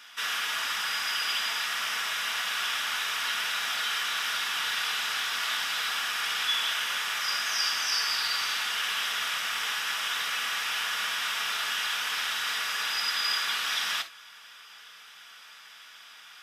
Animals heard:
Black-throated Green Warbler, Louisiana Waterthrush, Ovenbird